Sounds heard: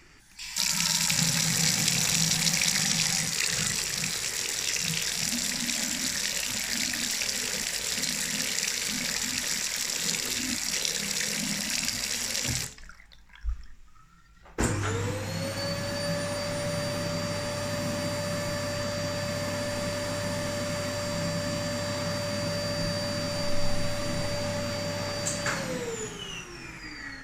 running water, vacuum cleaner